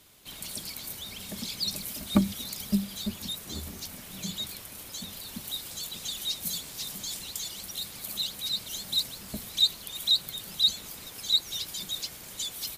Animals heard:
Red-billed Firefinch